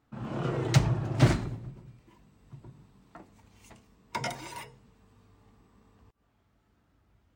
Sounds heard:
wardrobe drawer open close